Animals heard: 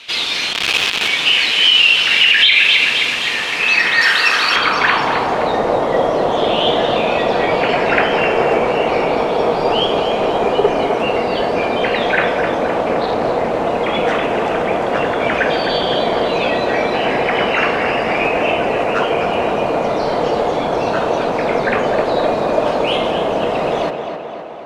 Hawaii Amakihi, Hawaii Creeper, Iiwi, Omao, Red-billed Leiothrix